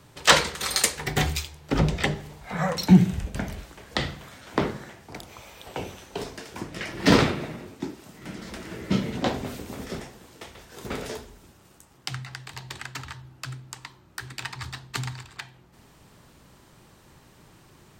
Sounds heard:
door open close, footsteps, keyboard typing, keychain